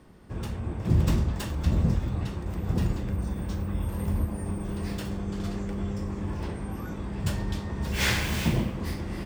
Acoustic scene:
bus